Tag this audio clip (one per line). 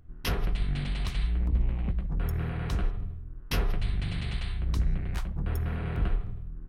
glitch-hop
loop
recordings
monome
rhythm
undanceable
experimental